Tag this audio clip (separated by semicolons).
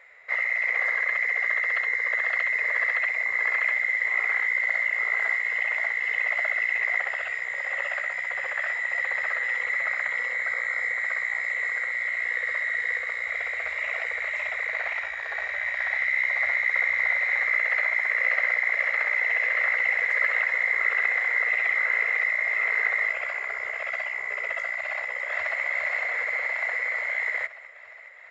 Frogs; marsh; peepers; pond; Spring; Wall-O-Frogs